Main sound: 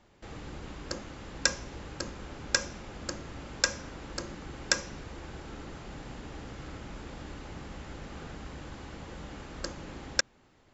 valve